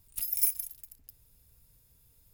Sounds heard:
keys jangling, domestic sounds and home sounds